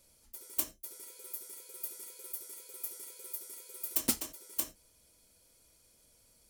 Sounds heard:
hi-hat, cymbal, percussion, musical instrument, music